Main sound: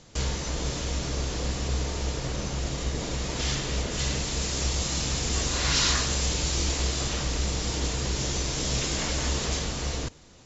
fan